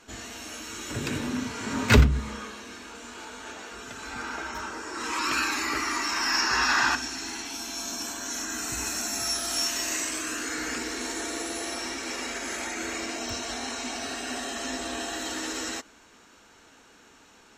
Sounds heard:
vacuum cleaner, wardrobe drawer open close